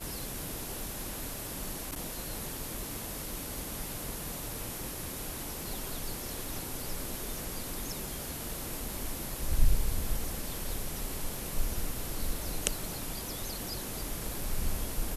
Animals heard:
Warbling White-eye